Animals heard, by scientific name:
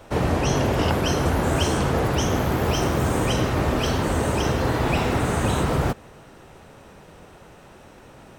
Yoyetta cumberlandi